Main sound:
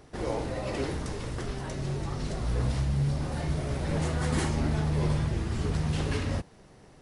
laughter